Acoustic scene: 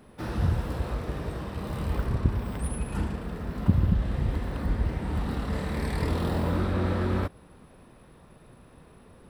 residential area